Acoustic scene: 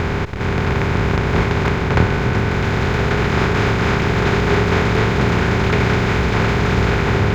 kitchen